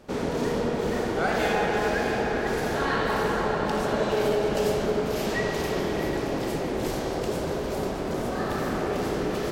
museum hall big echo group. group actually comes and goes (lucky me) so there's roomtone with distant crowd too.